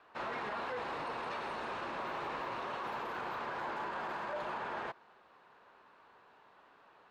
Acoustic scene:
street